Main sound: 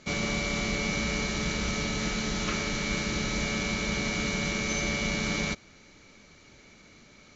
pump